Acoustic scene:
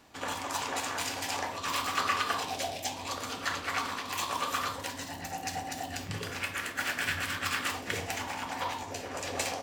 restroom